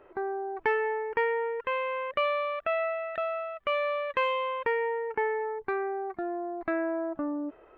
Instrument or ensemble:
electric guitar